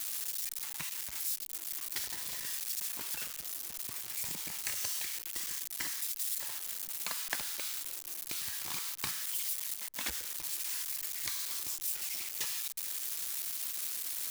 Plastic Scratching Plastic
Pieces of plastic disks scratching each other.
Recorded with a Zoom H2. Edited with Audacity.
Plaintext:
HTML: